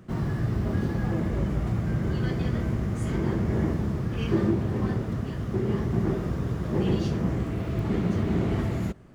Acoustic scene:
subway